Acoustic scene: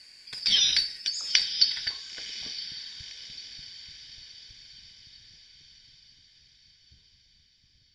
park